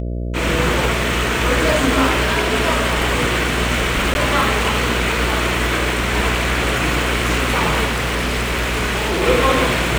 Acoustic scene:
park